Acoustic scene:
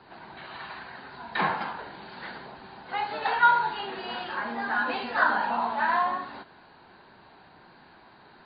cafe